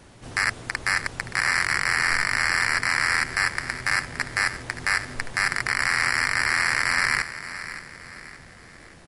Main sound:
fire alarm